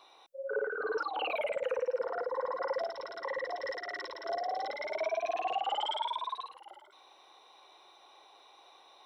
Bug-Robot Hybrid
Made from a female vocalization modulated with synth through a vocoder.
bug, creatures, sci-fi